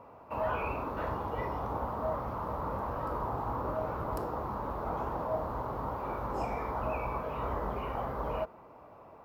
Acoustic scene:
park